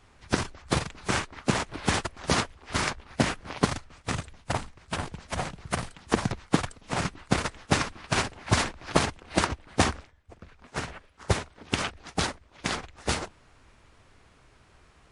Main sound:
footsteps